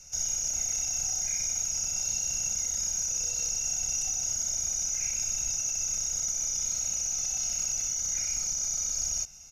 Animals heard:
Black-faced Antthrush, Gray-fronted Dove, Great Antshrike